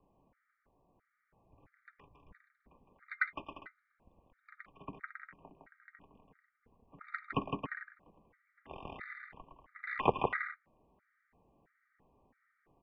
A rachet on a bolt on a car engine. Outdoors. Recorded on Zoom H2